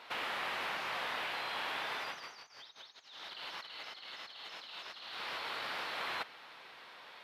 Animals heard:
Black-capped Chickadee, Chestnut-sided Warbler, Ovenbird